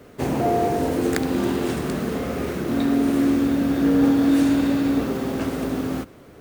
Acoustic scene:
crowded indoor